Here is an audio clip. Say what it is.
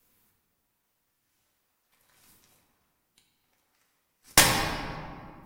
Throwing the notepad on to wood chair
Recording of the throwing a notepad on wood chair.
4 times throwing a notepad on wood chair.
With no reverb, close perspective. Recorded with AKG C3000
book, hit, impact, notebook, notepad, paper, script, wood